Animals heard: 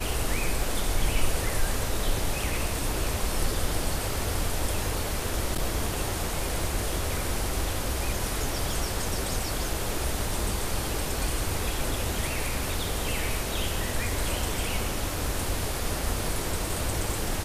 Black-headed Grosbeak, Hermit Warbler